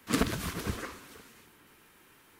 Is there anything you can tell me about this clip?
Body falling on the ground 2
When somebody gets hit